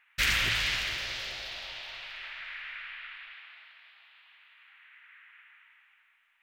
Future Impact
An experimental impact sound made in absynth 5 and alchemy.
electronic, transition, digital, impact, fx, sci-fi, hit, future, effect